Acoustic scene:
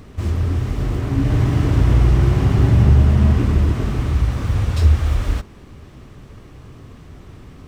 bus